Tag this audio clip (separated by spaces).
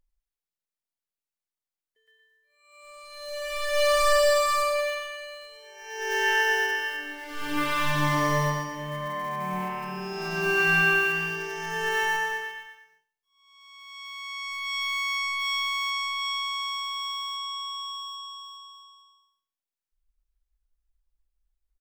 pure sun synthetic upper-mid